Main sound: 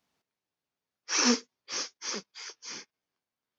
sniff